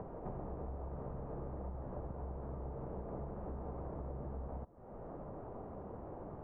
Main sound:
fan